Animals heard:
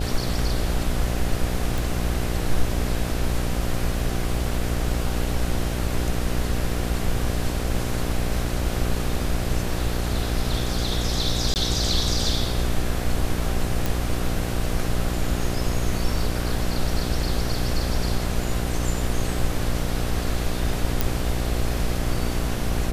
Brown Creeper, Ovenbird